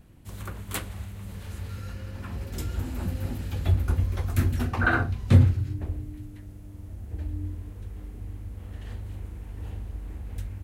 minsk hotel liftzurestaurant
I am taking the lift from the 6th floor to the 2end floor, where the restaurant takes place. heading for breakfast.